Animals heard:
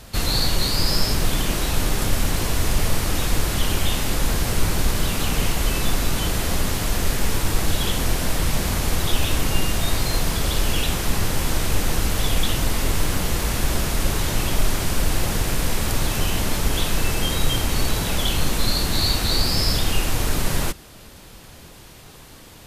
Black-throated Blue Warbler, Hermit Thrush, Red-eyed Vireo